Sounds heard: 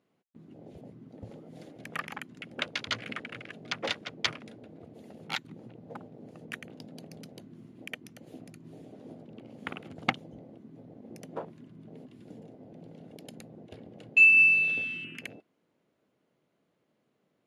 keyboard typing, phone ringing